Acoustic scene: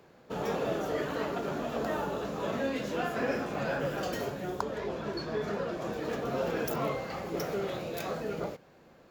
cafe